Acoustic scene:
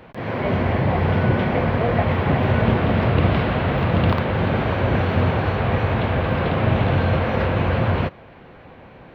bus